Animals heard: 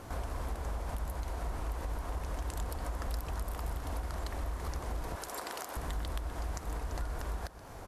American Crow